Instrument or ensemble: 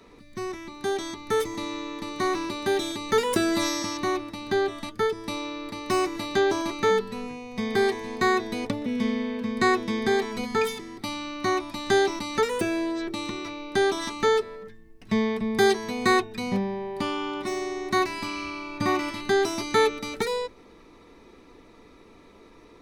acoustic guitar